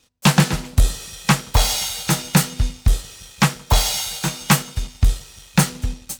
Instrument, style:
drum kit, rock